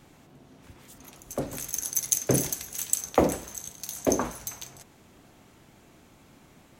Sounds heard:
footsteps, keychain